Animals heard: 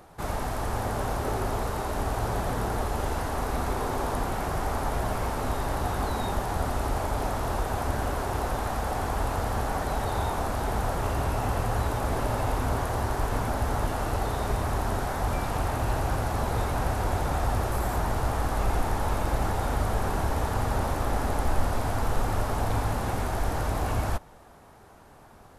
Red-winged Blackbird